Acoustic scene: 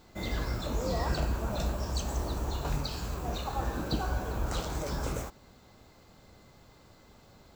park